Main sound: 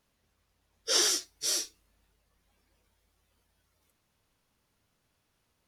sniff